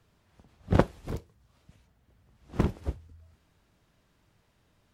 Body falls made by my arms and some cloth